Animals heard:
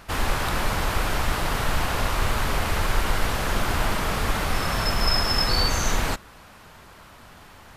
Black-throated Green Warbler, Blackburnian Warbler, Ovenbird